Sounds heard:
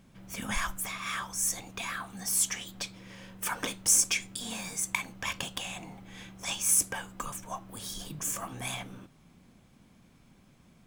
whispering, human voice